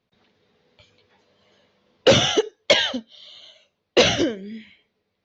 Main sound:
cough